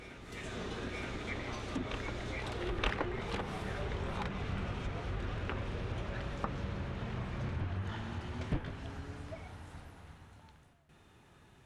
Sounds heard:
vehicle